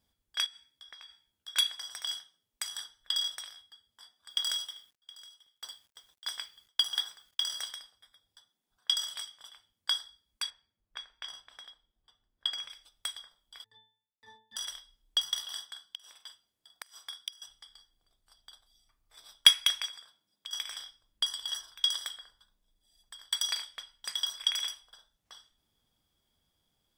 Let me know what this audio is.
Four beer bottles clinking together to emulate the sound of milk bottles clinking in a rack. Recorded for a production of Our Town.
Recorded using Audio Technica AT2020. Room noise removed with Audacity.